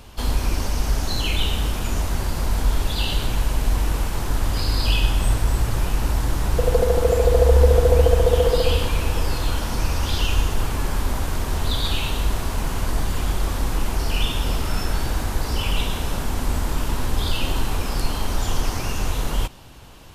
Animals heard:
American Robin, Black-throated Blue Warbler, Black-throated Green Warbler, Golden-crowned Kinglet, Pileated Woodpecker, Red-eyed Vireo